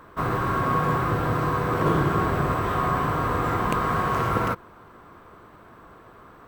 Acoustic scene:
elevator